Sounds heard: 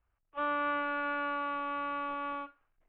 wind instrument and woodwind instrument, musical instrument, music